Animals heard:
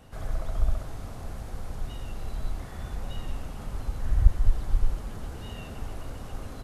Blue Jay, Red-bellied Woodpecker